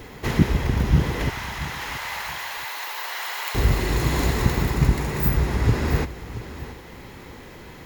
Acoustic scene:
street